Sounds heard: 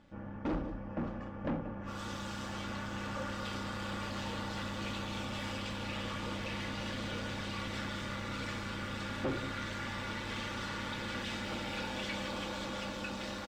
footsteps, running water